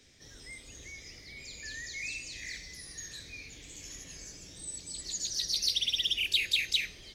Early sunday morning bird concert in a natural forest north of Cologne, Germany, shortly before sunrise. At the end of the recording a chaffinch (fringilla coelebs) singing close to the mic. Vivanco EM35 with preamp into Marantz PMD 671.